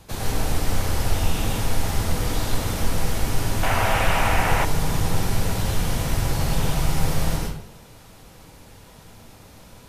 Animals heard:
Red-eyed Vireo